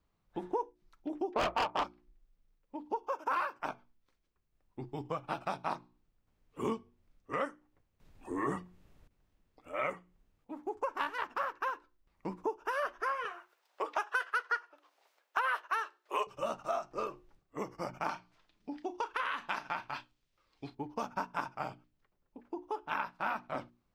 Sebastian Denzer - Monkey
Different emotions of a cartoon/anime style monkey in a war game.
shout, ape, speak, game, voice, character, animal, cartoon, language, monkey, english, scream